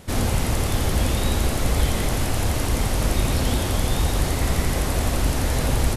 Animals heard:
Eastern Wood-Pewee